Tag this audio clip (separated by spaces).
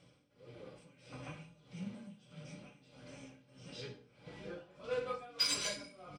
bar cafe coffee-shop espresso-machine La-Adrada public-chatter Spain tableware urbano vajilla